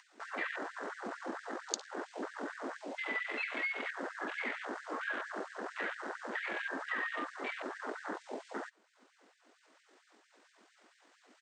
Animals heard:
American Robin, Hermit Thrush